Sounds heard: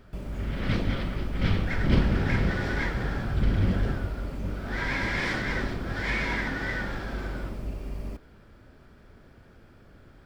wind